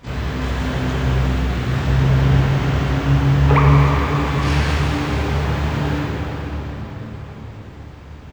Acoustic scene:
residential area